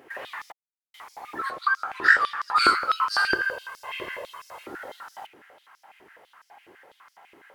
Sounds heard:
bird, wild animals, animal